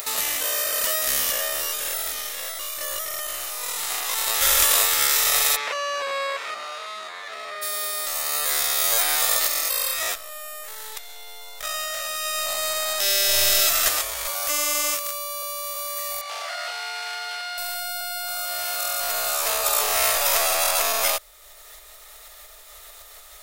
05 Me at the intensive stereocare after treatment by Dr. Stereo Phil
All systems halted (slowly developing glitch)
useless, noise-dub, noise, silly, glitch, mangled, nifty